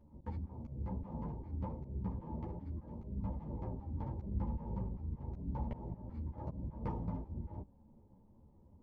beat variations, three drums, own designs
prototypes, experimental, music, drum